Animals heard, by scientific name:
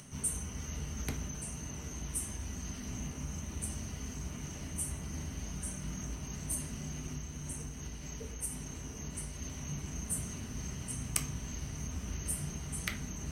Microcentrum rhombifolium